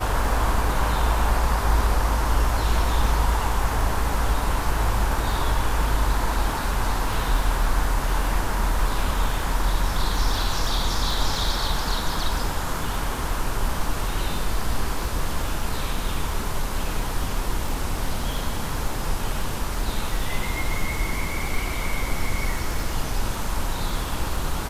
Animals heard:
Ovenbird, Pileated Woodpecker, Red-eyed Vireo